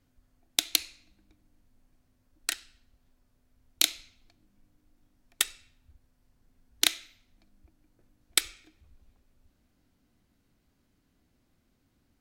A recording of an electric stove knobs turning.